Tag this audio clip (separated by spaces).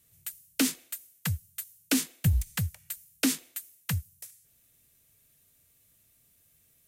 beat drum hiphop loop